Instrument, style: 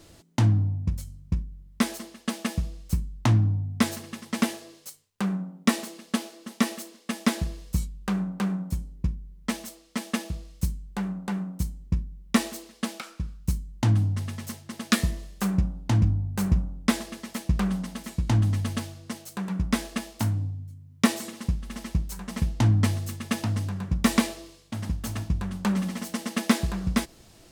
drum kit, jazz